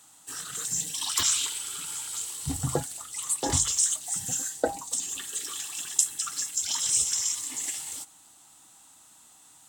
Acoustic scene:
kitchen